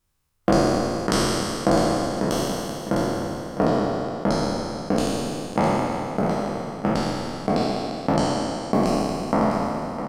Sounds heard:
walk and footsteps